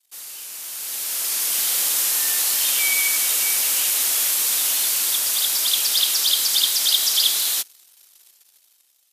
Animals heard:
Hermit Thrush, Ovenbird